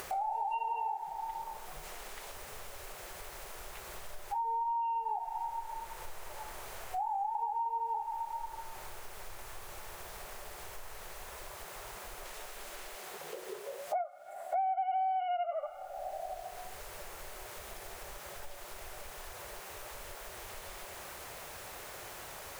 A stereo field-recording of two male Tawny Owls (Strix aluco) hooting; one in the distance and the other much closer, there is another bird that chirps as well. The reverb is natural from the surrounding hills, not processed. Rode NT4 > FEL battery pre-amp > Zoom H2 line in
bird, birds, field-recording, hoot, hoots, owl, owls, stereo, strix-aluco, tawny-owl, xy